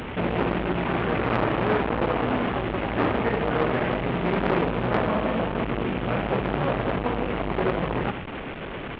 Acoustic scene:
cafe